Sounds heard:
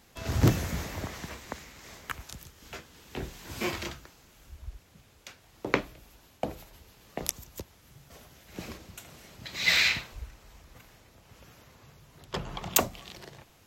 footsteps, phone ringing, window open close